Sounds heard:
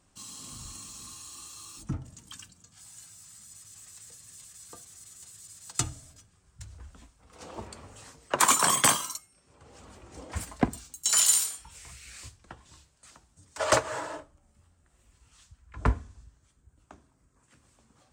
cutlery dishes, running water, wardrobe drawer open close